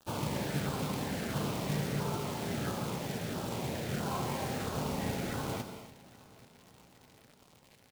February 14, 2010 Chinese New Years Day in San Francisco. The year of the Tiger! (SF Ca. USA.)
field-recording, fire-crackers, purist, chinese, new-year